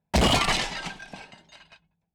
Can be used for something destroying a room, a wall, a roof...
Made for a short film: